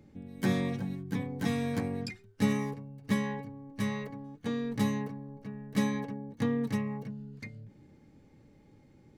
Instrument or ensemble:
acoustic guitar